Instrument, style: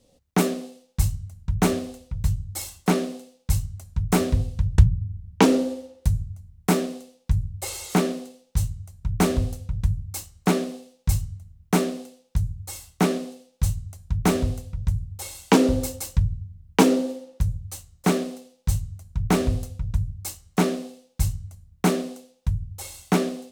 drum kit, funk